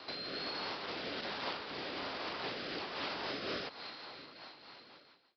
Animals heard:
Black-throated Green Warbler